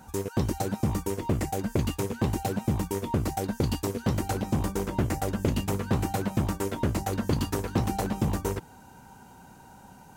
Robotic News Report
catchy, robotic, space, robot, warp, news